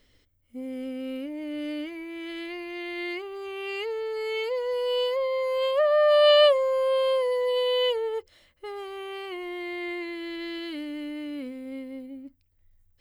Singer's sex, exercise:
female, scales